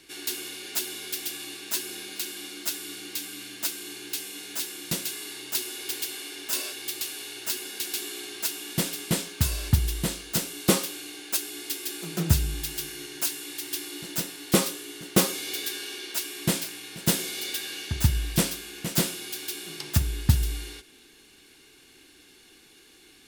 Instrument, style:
drum kit, jazz